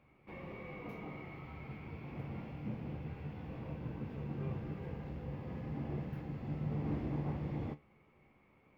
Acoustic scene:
subway